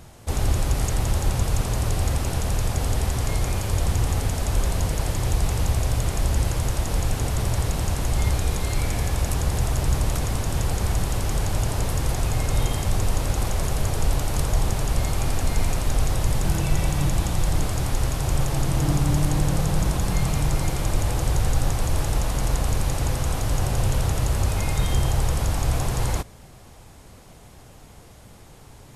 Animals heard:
Blue Jay, Wood Thrush